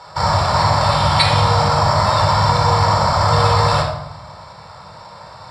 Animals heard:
Mourning Dove, Red-winged Blackbird